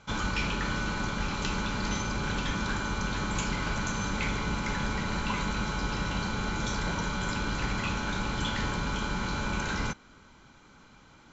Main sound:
pump